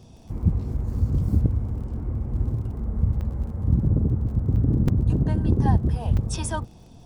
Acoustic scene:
car